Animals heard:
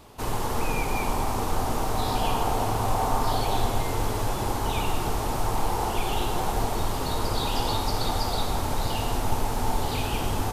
Great Crested Flycatcher, Ovenbird, Red-eyed Vireo